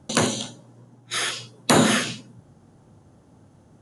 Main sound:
sniff